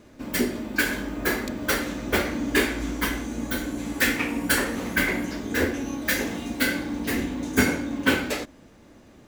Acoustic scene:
cafe